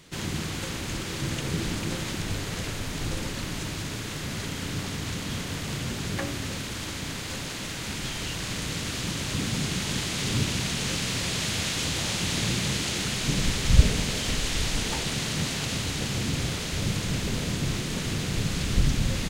July Thundershower
6-minute clip of a thunderstorm with sweeping rainfall in the grass and trees of my back yard in northern Colorado. Sounds of annoyed crows and grackles can be heard periodically in the distance, and the ambient sound of water through the gutters and downspouts is also prevalent.
Recorded with a Tascam DR-60D and two Behringer XM1800S dynamic mics. Post processed with amplification and mid eq boost in Audacity.
field-recording, nature, rain, storm, thunder, thunderstorm, weather, wind